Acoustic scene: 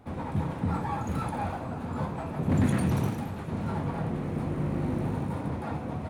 bus